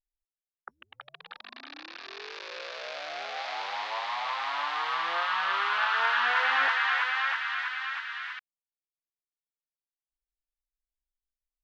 R-delayed 2bar
fx, riser, sound-effect